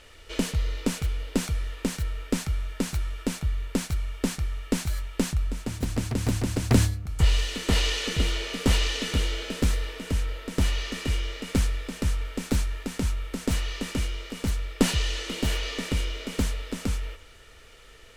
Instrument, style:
drum kit, rock